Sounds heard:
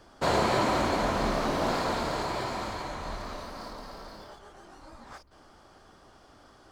engine